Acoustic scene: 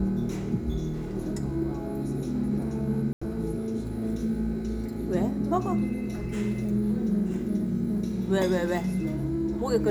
restaurant